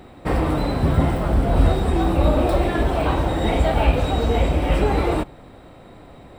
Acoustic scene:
subway station